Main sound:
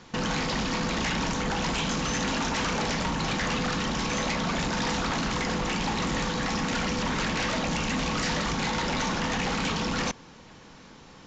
pump